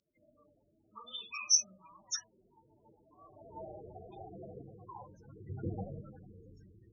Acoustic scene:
elevator